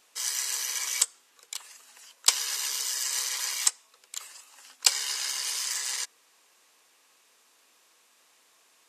In an antique store in LaConner, Washington I saw a old black desk rotary dial telephone. I dialed the numbers 1 through 0 and recorded them on my cell phone. It's a fairly clear recording and different from the other rotary dial sounds here. I rolled off the low end a bit to get rid of some ambient noise in the store.